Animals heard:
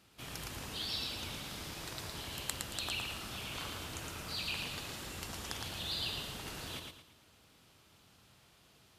Red-eyed Vireo